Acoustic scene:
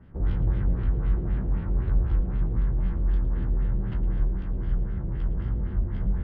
car